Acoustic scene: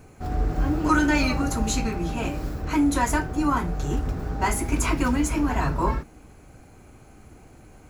bus